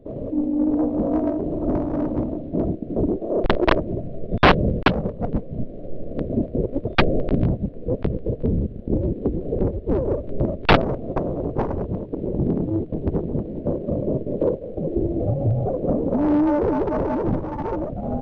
SDR 2014-09-03 11534KHz howling and whining
This is one of multiple samples I have recorded from short wave radio, and should, if I uploaded them properly be located in a pack of more radio samples.
How the name is built up:
SDR %YYYY-MM-DD%_%FREQUENCY% %DESCRIPTION% (unfortunately I didn't get to put in the decimals of the frequency when I exported the samples T_T)
I love you if you give me some credit, but it's not a must.
BTW: I tuned the radio during recording of this sample, so you won't find the exact sound if you tune in the frequency.
noise, radio, SDR, Short-wave-radio